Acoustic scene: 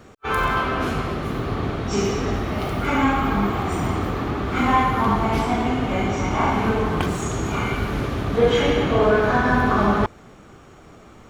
subway station